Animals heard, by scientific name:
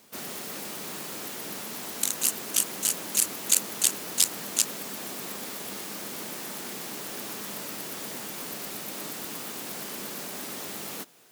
Gomphocerus sibiricus